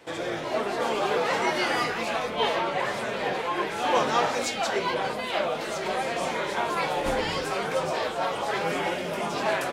Recorded using a Zoom H2 in The Prince of Wales public house in Spondon, UK on Christmas Eve 2010. Recording is loopable if required. Total length is 3.5 minutes.
pub, english, british, ambience, field-recording, loopable